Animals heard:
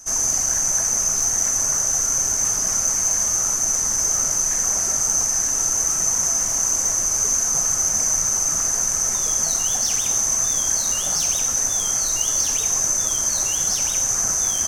Rufous-breasted Wren